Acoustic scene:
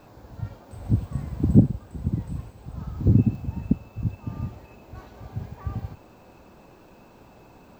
park